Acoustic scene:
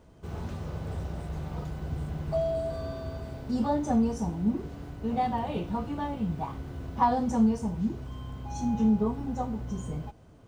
bus